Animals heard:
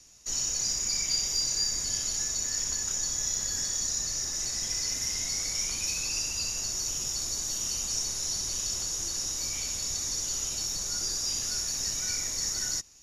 Amazonian Motmot, Amazonian Trogon, Black-faced Antthrush, Buff-breasted Wren, Buff-throated Woodcreeper, Plain-winged Antshrike, Spot-winged Antshrike, Striped Woodcreeper, Undulated Tinamou